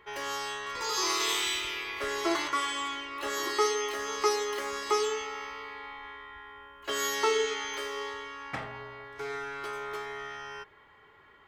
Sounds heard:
plucked string instrument, musical instrument, music